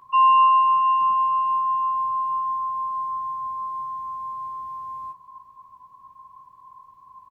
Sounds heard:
bell